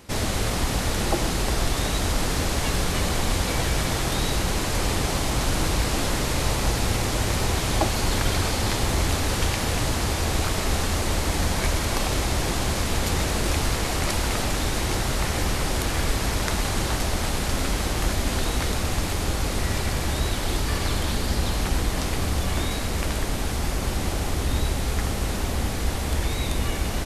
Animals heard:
Common Yellowthroat, Eastern Wood-Pewee, White-breasted Nuthatch, unidentified bird